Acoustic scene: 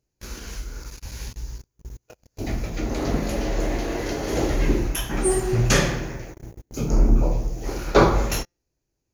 elevator